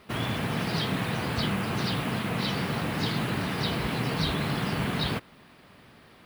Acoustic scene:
park